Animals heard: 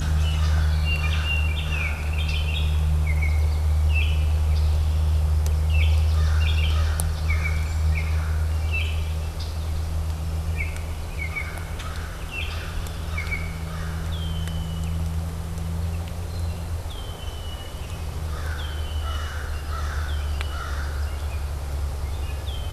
American Crow, Baltimore Oriole, Common Grackle, Red-winged Blackbird